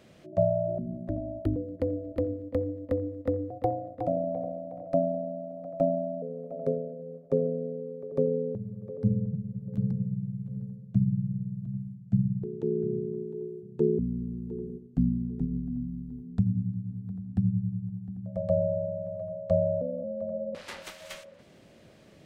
dub bell 009 efxatmo
bell/vibe dubs made with reaktor and ableton live, many variatons, to be used in motion pictures or deep experimental music.
reaktor, vibe, dub, bell